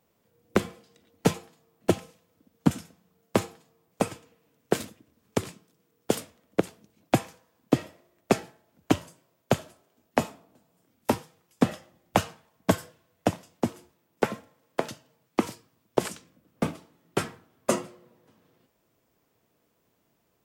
footsteps-metal-surface-03
field-recording, metal, footsteps